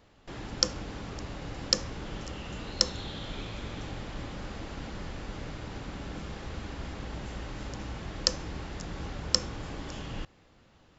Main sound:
valve